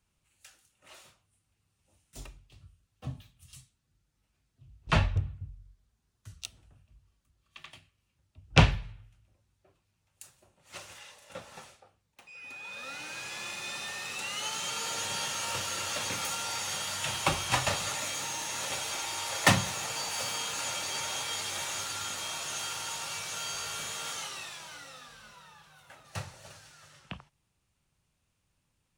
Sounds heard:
vacuum cleaner, wardrobe drawer open close